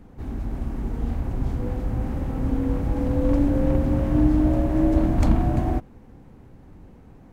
On my way home from studies in music I noticed quite nasty frequencies in every start from a station. You can hear the door beeing opened and closed to the noicy place between the cars. Recorded with the built in mic in a lap top.
accelerating, door-slam, inside, leaving, low-price-ticket, station, swedish, train, whining